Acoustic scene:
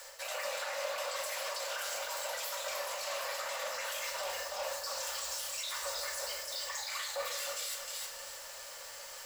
kitchen